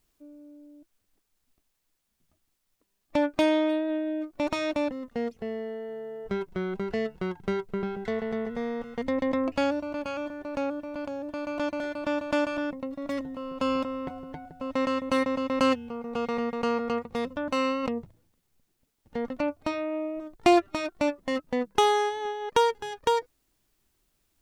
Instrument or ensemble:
acoustic guitar